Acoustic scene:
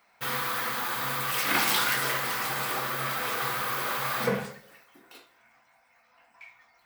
restroom